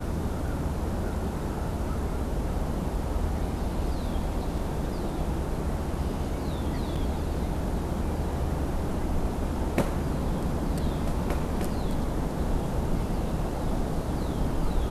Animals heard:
American Crow, Red-winged Blackbird